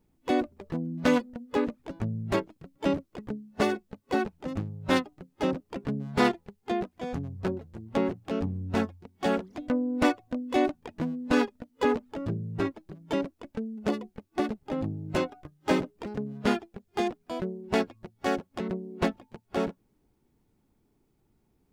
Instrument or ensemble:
acoustic guitar